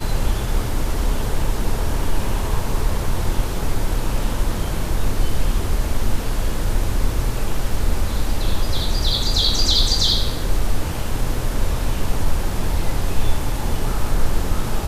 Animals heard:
Ovenbird